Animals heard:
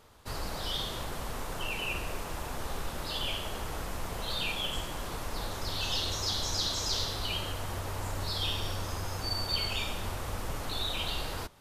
Black-throated Blue Warbler, Black-throated Green Warbler, Ovenbird, Red-eyed Vireo